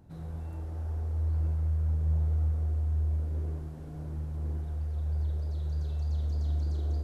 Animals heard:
Ovenbird